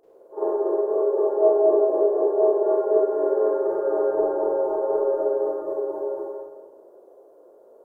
Patch #?? - I added some tromello to Organ B3. >> Part of a set of New Age synths, all made with AnologX Virtual Piano.
loop, new-age, sad, synth